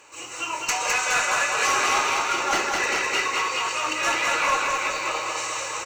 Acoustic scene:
restaurant